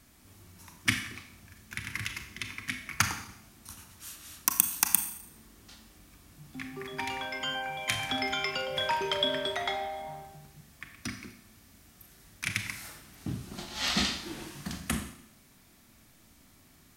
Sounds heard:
keyboard typing, phone ringing